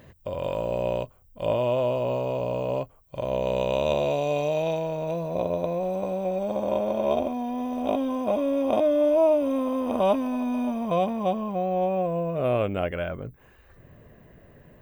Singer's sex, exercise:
male, scales